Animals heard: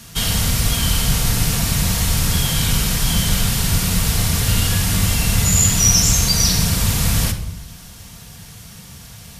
Blue Jay, Brown Creeper, Hermit Thrush